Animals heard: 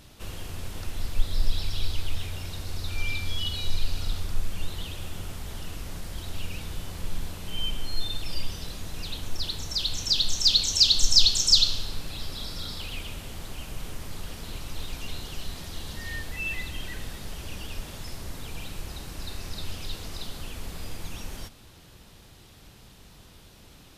Hermit Thrush, Mourning Warbler, Ovenbird, Red-eyed Vireo